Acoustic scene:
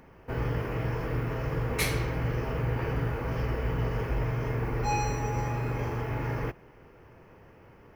elevator